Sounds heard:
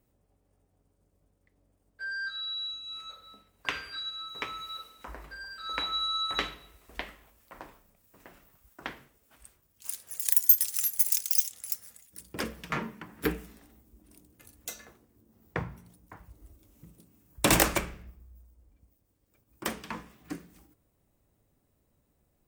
bell ringing, door open close, footsteps, keychain, light switch